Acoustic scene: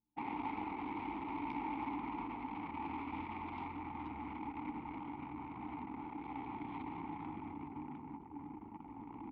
street